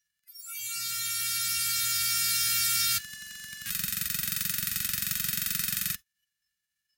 Dial Tone for a Phone (sci-fi edition)
This is a dial tone that I made in Logic. Enjoy =)